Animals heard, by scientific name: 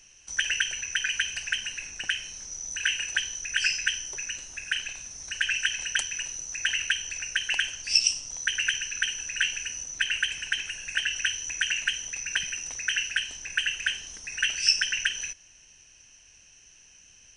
Dendropsophus minutus, Leptodactylus podicipinus